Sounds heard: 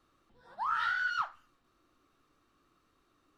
screaming, human voice